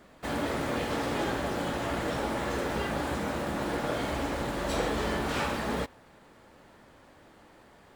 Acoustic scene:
restaurant